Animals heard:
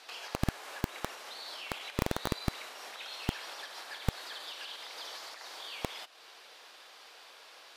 Chestnut-sided Warbler, Hermit Thrush, Ovenbird, Pine Warbler, Red-eyed Vireo